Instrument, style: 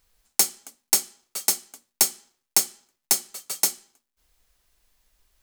drum kit, hiphop